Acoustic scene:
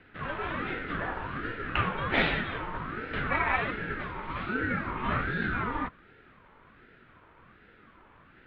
cafe